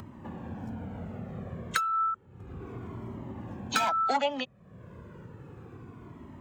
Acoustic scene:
car